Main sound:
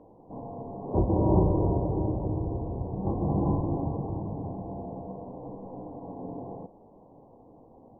vacuum cleaner